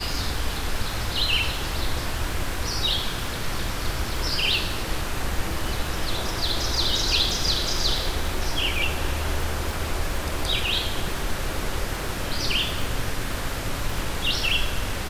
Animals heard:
Louisiana Waterthrush, Ovenbird, Red-eyed Vireo